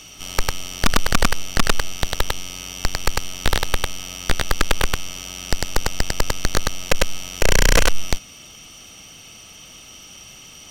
Keyboard operating sounds
When you sit hammering on your keyboard, be glad you don't 'hear' all that chat between keyboard and computer. In reality, it's about very fast electrical signals, which you don't hear, but can study on a scope or freq analyzer. I have transformed the signals so you can 'hear' what the keyboard says to computer.
computer, signals, keyboard, electric